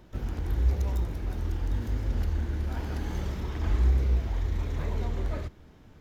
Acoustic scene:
residential area